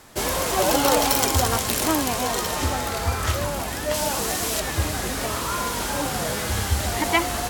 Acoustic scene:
park